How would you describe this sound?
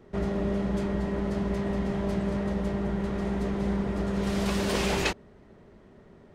Mono recording of a crane collecting the metal waste and loading it onto a ship. Recorded with DPA-4017 -> Sonosax SX-R4.
rijeka, sonosax-sx-r4